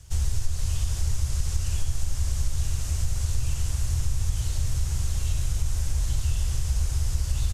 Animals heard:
Red-eyed Vireo